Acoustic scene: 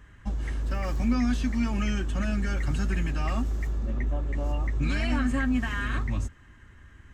car